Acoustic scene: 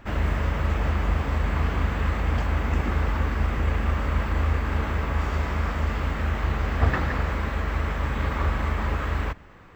residential area